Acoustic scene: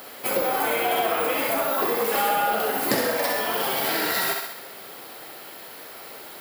cafe